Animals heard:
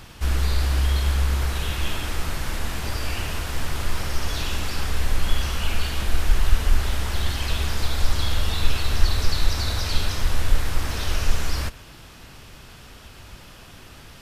Northern Parula, Ovenbird, Red-eyed Vireo